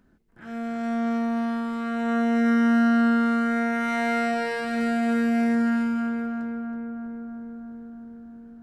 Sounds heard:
bowed string instrument, musical instrument, music